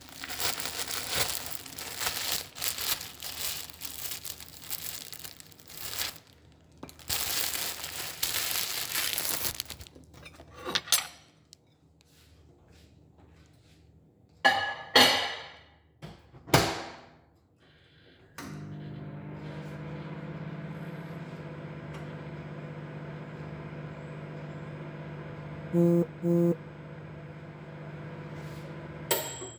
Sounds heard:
cutlery dishes, microwave, phone ringing